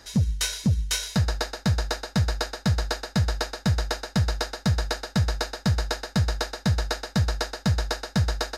I made a drumloop out of three 909 samples in Ableton and EQ'd it a bit.
Meant to be sliced into +- 8 parts for sampling.
techno, 909, beat, dance, drum-loop, loop, drum